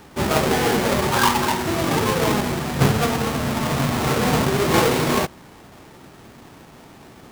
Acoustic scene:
cafe